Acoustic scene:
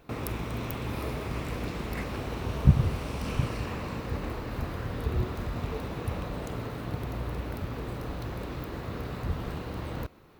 residential area